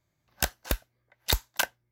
22 bolt action rifle cycle
pulling back, than pushing forward the bolt on my friend's plastic 22. might be useful for a video game or overdub
cock, load, sfx, gun, reload, polymer, rifle, bolt, game